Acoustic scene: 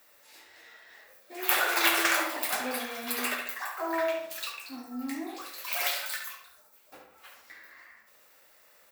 restroom